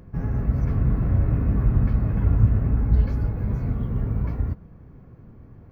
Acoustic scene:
car